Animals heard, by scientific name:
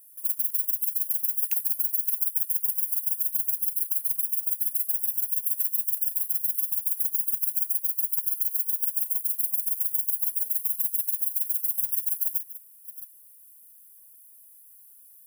Tettigonia viridissima